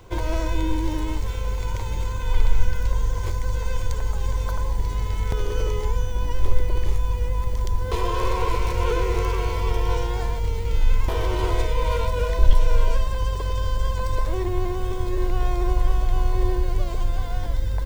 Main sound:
mosquito